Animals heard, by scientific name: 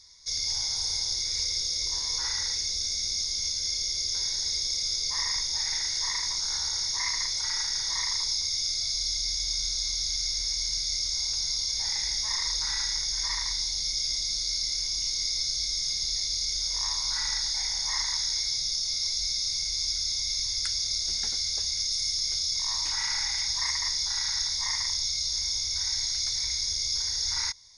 Boana albopunctata